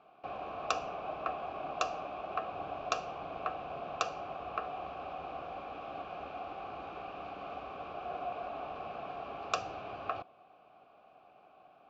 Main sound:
valve